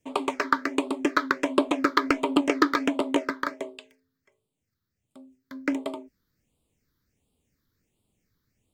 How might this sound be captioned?
Rattle Drum
african, bead, beat, drum, Rattle, rhythm, toy